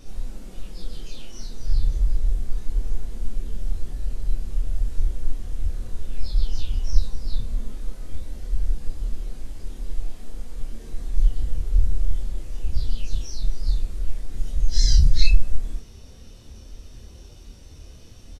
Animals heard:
Hawaii Amakihi, House Finch